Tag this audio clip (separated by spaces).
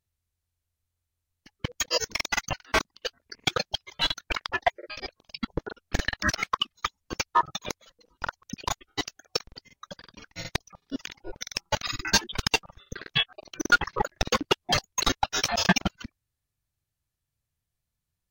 computer error glitch